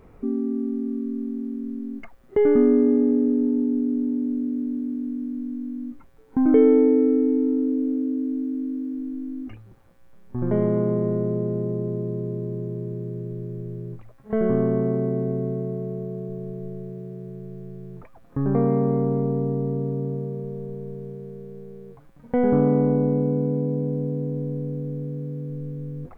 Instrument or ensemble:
electric guitar